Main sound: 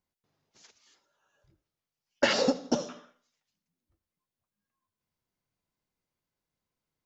cough